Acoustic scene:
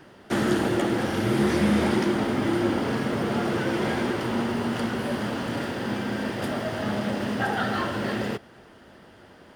street